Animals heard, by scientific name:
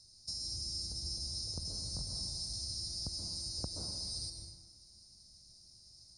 Neocicada hieroglyphica